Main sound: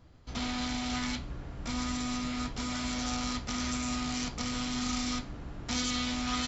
slide rail